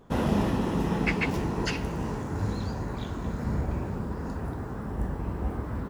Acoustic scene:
residential area